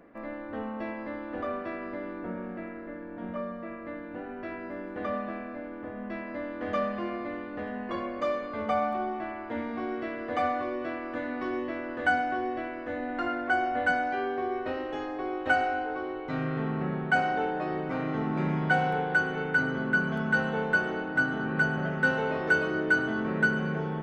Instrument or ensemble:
solo piano